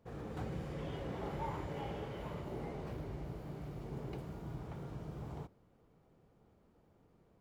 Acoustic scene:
subway